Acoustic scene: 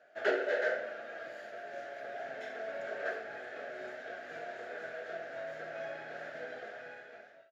cafe